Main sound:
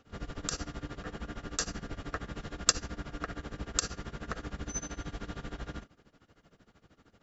valve